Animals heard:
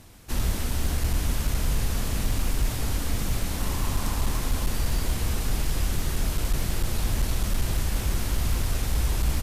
Black-throated Green Warbler, Hairy Woodpecker